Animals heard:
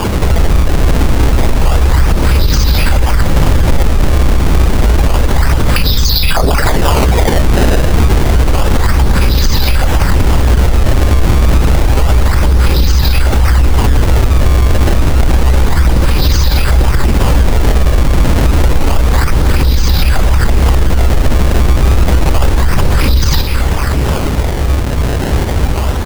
Ovenbird